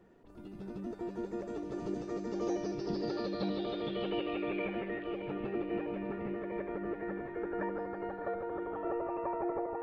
guitar ambient
another loop with my guitar this time without distorsion and more peaceful. Edited with Logic.
guitar, ambient, loop